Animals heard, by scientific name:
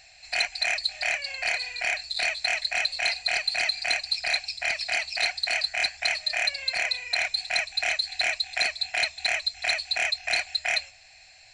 Dendropsophus nanus, Physalaemus albonotatus, Scinax fuscovarius